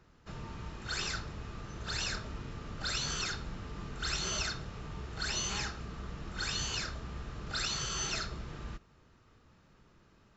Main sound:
slide rail